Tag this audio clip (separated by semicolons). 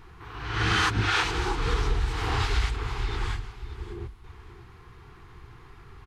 diizzy; turn; UPF-CS14; campus-upf